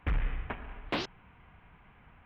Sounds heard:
scratching (performance technique), musical instrument, music